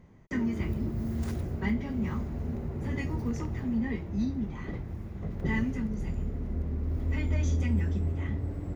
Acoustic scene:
bus